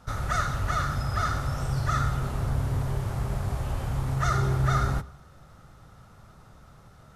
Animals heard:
American Crow